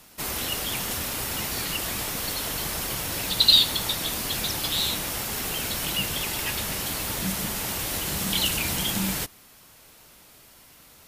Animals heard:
Little Bee-eater